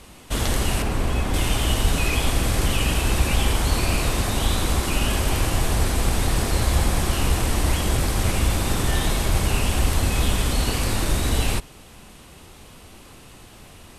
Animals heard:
Eastern Wood-Pewee, Scarlet Tanager, Wood Thrush